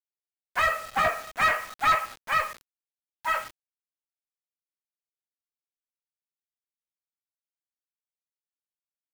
Sound of a Cocker-Spaniel Dog barking. Recorded using a Zoom H4N
bark, barking, breed, cocker-spaniel, pet